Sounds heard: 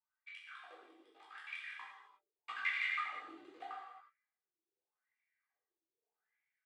keyboard typing